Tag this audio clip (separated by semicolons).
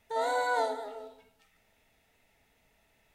ooo; stephanie; vocal